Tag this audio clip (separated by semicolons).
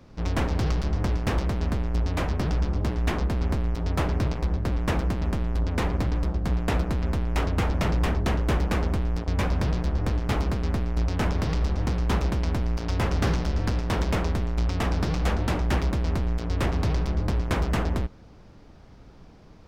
303; bass; drum; drumloop; loop; sequence; tekno